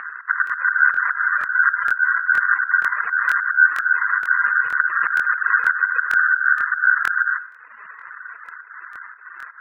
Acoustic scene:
car